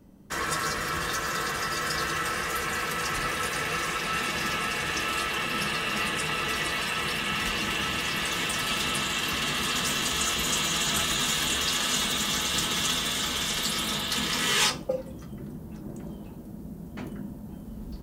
A toilet tank filling with water. Recorded with a Sennheiser MKH-416 and a SounddDevices USB Pre2